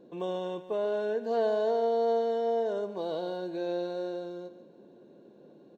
Vocal-GMPDMG
This is a very short phrase for a Hindustani raag that I recorded for my audio signal processing class. The notes are far from perfect but they should be the equivalents of F3 F# G# A# F# F.
Classical, Indian, Khamaj, Raag, Vocal